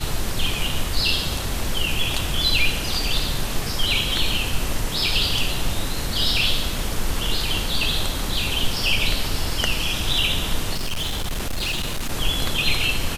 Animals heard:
Eastern Wood pewee, Red-eyed Vireo